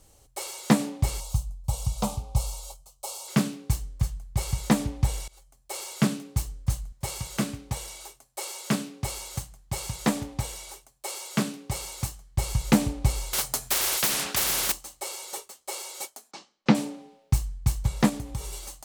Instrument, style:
drum kit, hiphop